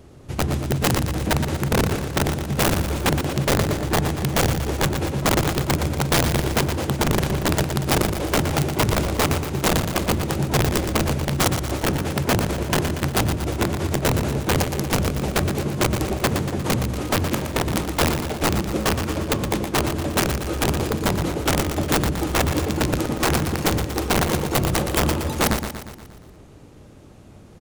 110611-002 bateria rehearsal mocidade style
Samba batucada rehearsal at the Berlin Carnival of Cultures June 2011 (Karneval der Kulturen). The band is playing the rhythm style of the Samba school of Mocidade Independente de Padre Miguel from Rio de Janeiro, Brazil. Zoom H4n
bateria, batucada, berlin, bloco, brazil, caixa, carnaval, carnival, drum, escola, escola-de-samba, karneval, mocidade, percussion, repinique, rio, rio-de-janeiro, samba, samba-groove, samba-rhythm, samba-school